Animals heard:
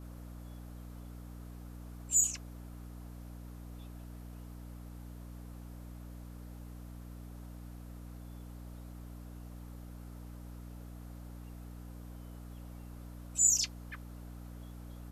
American Robin, Hermit Thrush, unidentified bird